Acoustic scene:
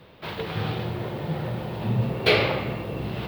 elevator